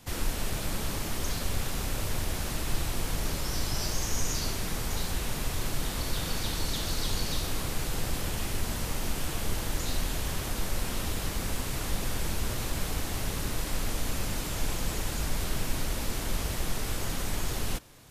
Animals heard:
Blackburnian Warbler, Least Flycatcher, Northern Parula, Ovenbird